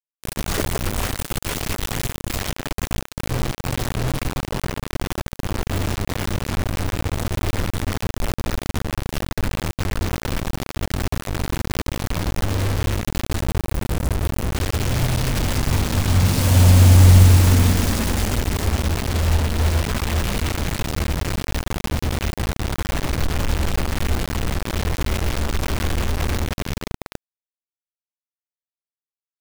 Autoja ohi märällä, loskaisella kadulla, nastarenkaita. Joskus jalankulkijoiden askeleita, 43" vetolaukku ohi. Taustalla liikenteen kuminaa kauempaa.
Paikka/Place: Suomi / Finland / Helsinki, PIkku-Huopalahti
Aika/Date: 10.02.2004